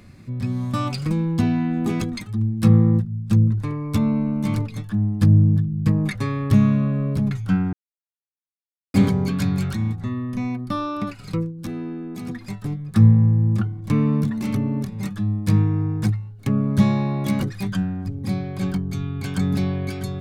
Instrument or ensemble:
acoustic guitar